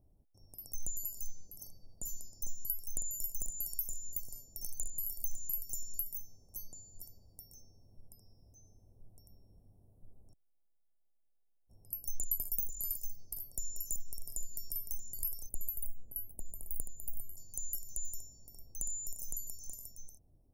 This is the recording of me while moving a little windchimes.
Line input;